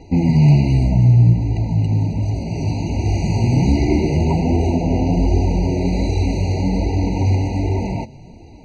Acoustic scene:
street